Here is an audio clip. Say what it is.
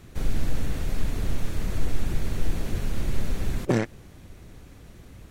tv channel noise
noise, white